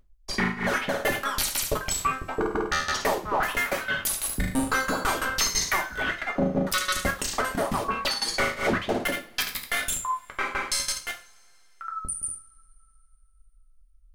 Glitch rythme 01
rythme, rhythm